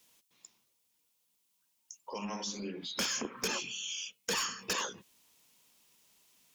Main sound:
cough